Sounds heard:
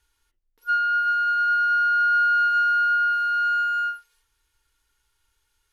wind instrument and woodwind instrument, musical instrument, music